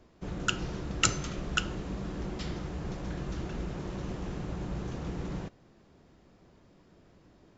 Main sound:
valve